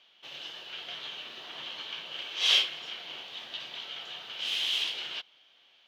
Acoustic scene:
elevator